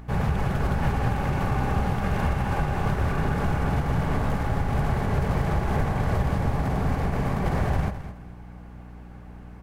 Car Strong Wind Noise
Recorded with a Sony digital voice recorder, model ICDUX560.
blow, blowing, car, gusting, intense, loud, strong, travel, vehicle, wind